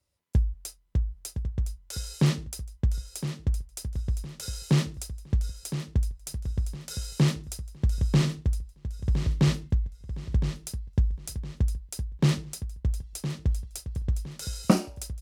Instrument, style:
drum kit, funk